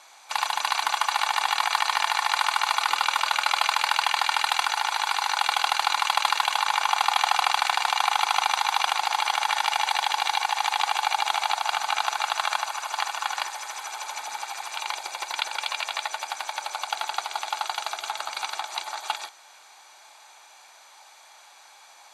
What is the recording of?
DeJur Electra - 8mm Movie Camera - 03
Film rolling through 8mm Movie Camera
Recorded on Tascam DR-40
8mm, Camera, Cinematic, Film, Free, Movie